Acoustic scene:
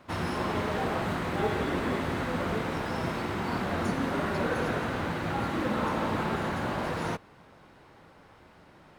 subway station